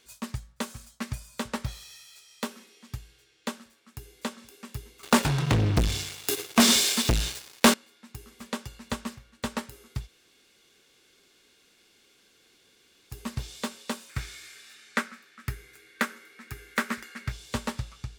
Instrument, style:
drum kit, funk